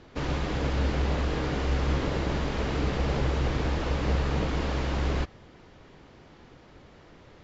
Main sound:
fan